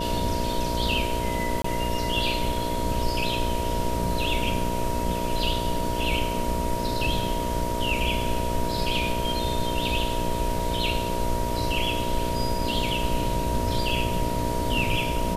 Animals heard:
Hermit Thrush, Ovenbird, Red-eyed Vireo